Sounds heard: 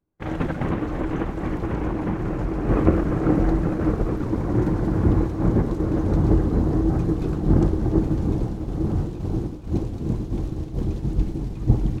thunder, thunderstorm